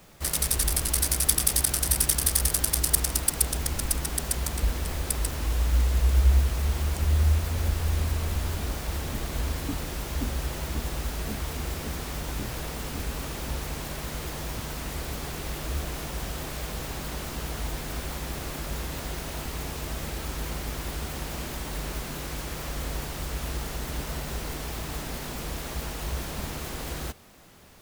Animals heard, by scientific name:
Chorthippus acroleucus